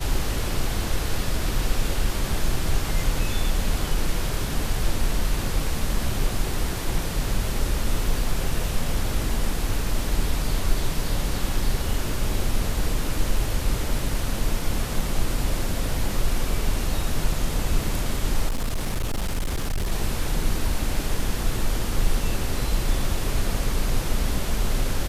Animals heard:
Hermit Thrush, Ovenbird